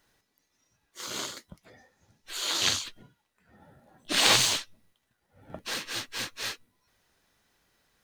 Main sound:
sniff